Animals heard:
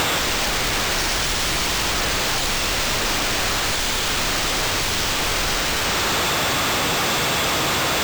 Black-throated Green Warbler, Red-eyed Vireo